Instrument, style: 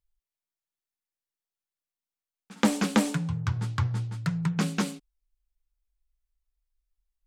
drum kit, neworleans